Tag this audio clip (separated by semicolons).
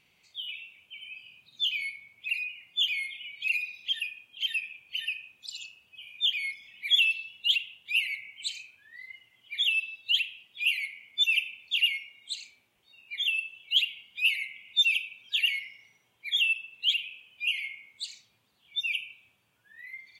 bird; bird-call; Bird-song; cardinal; spring-sounds